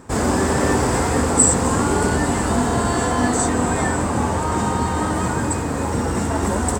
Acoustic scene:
street